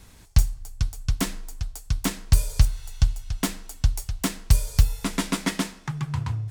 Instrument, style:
drum kit, hiphop